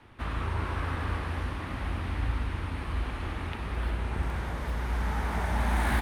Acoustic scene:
street